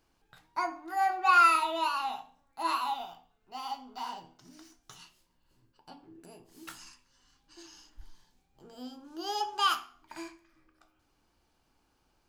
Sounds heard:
speech, human voice